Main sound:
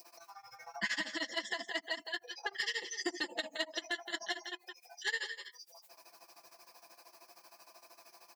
laughter